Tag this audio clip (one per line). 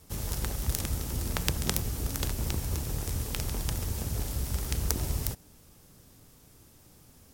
Medieval
flame
Torch
fantasy